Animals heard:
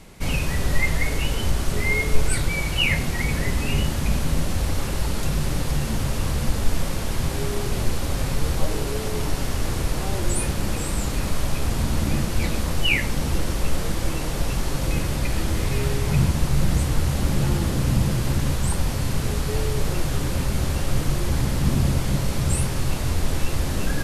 Yellow-backed Oriole